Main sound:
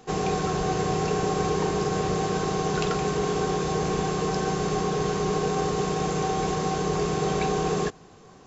pump